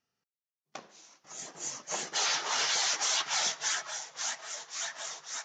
saw cutting wood
Just A saw noise made with a staple and a pizza box :)
basic-waveform, saw, saw-wave, waveform